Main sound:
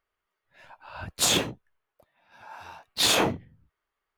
sneeze